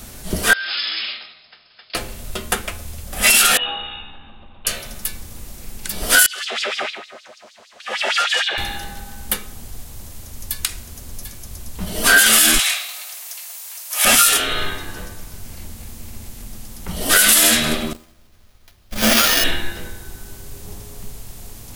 My toaster oven's door makes this screeching sound whenever it gets hot. Pretty harsh and could be good for horror sound design.
Recorded with a Zoom H4N.